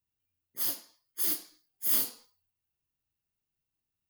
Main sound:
sniff